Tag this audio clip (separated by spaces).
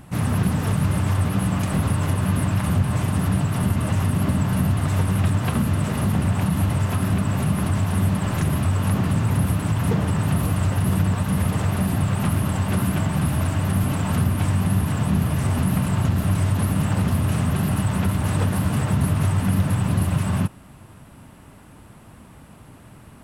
engine machinery compressor Operation pump Hum machine generator industrial water motor mechanical